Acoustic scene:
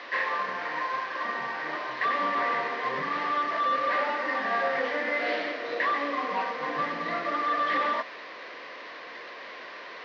cafe